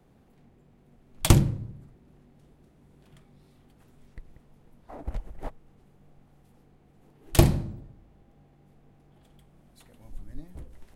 Door Slams and Opens2
A selection of door opens and slams. Standard office panel door. Room noise removed with RX7
Stereo, recorded on a Zoom
close, slamming, opening, closing, door, open, slam